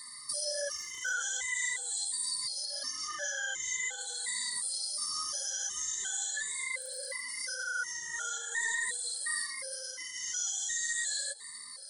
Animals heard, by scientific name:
Physalaemus albonotatus